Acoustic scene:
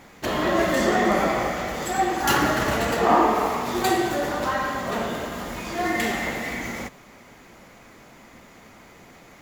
subway station